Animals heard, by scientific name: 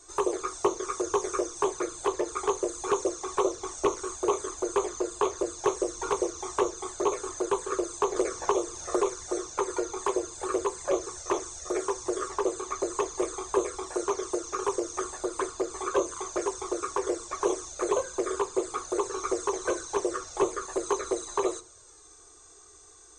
Boana faber